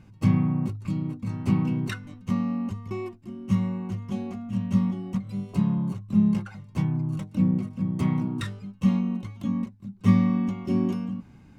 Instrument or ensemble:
acoustic guitar